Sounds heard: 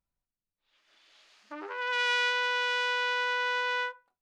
trumpet, brass instrument, musical instrument, music